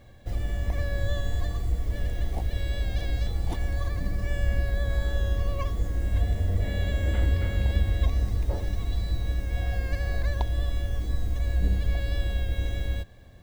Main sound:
mosquito